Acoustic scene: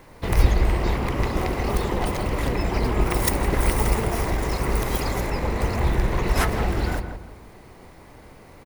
park